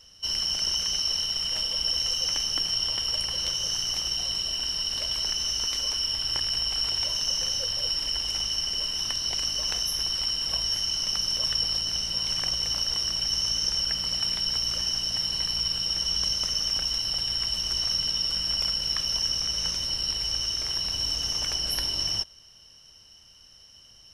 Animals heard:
White-eared Ground-Sparrow